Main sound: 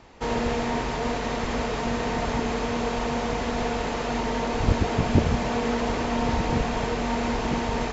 fan